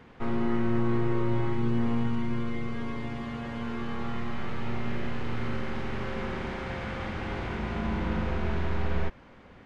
archi soundscape space2
Instances of Surge (synth), Rayspace (reverb), and Dronebox (Resonant delay)
Sounds good for scary scenes in outer-space.
space, ambient, ambiant, evil, soundscape, outer-space, ambience